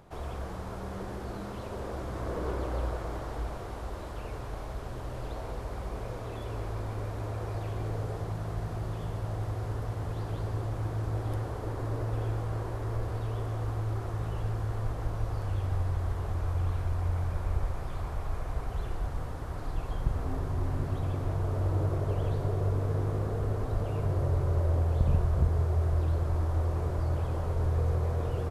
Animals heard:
Red-eyed Vireo